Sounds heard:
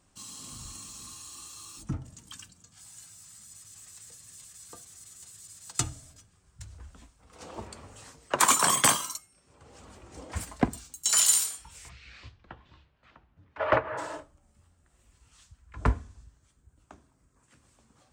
cutlery dishes, running water, wardrobe drawer open close